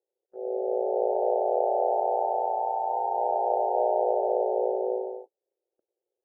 08 Metallic Additive Shimmer
A metallic shimmer produced by additive synthesis.
additive-synthesis, maxmsp, audio-art, itp-2007, metallic